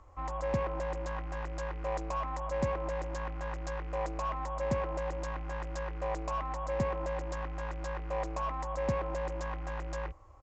hard club trance loop 115bpm
Hard trance loop timed at 115bpm for your creative productions, enjoy :)
club, dance, floor, hard, loop, looper, sequence, sub, techno, trance, trippy